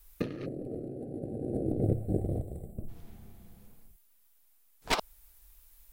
Kind of lizardy, but could be fine for something feline as well.
Recorded into Pro Tools with an Audio Technica AT 2035 through the Digidesign 003's preamps. Some time stretching and pitch shifting to get the character right as well.